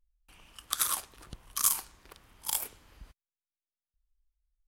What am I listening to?
chip bite 1
biting a chip
crunching, chew